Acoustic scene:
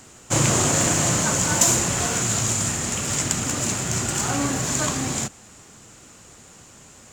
residential area